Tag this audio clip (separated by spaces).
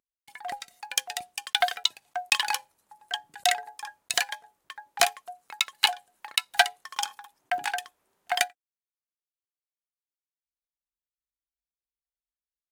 CZ Czech Pansk Panska